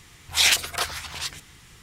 A book page turning recorded in a sound room.
book, page, room, sound, turn, turning